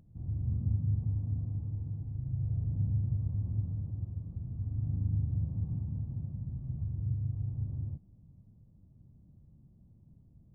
ship interior
A soundscape for a large, thrumming ship, perhaps adrift in deep space... Made from a recording of my cat purring, with lots of reverb added and a pitch-shift.
ship, space, spaceship, sci-fi, atmospheres, SciFi